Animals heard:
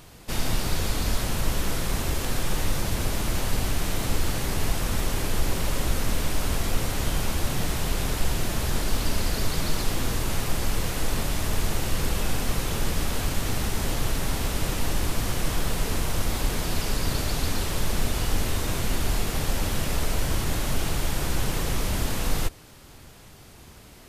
Chestnut-sided Warbler, Ovenbird